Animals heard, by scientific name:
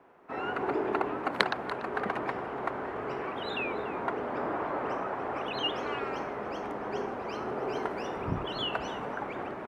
Yoyetta celis